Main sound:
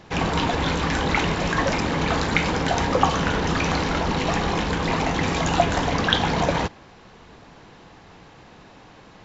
pump